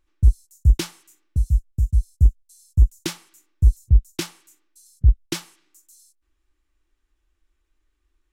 On Rd Bruce 4
Taken from a our On road Bruce project, made to go along with a slap base line. Mixed nicely
hip-hop, kick, on-rd, On-Road, thumpy